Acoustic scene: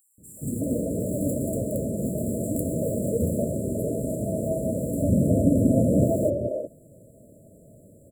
crowded indoor